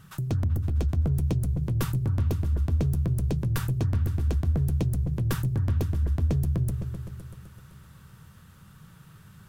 Loop created in NI Reaktor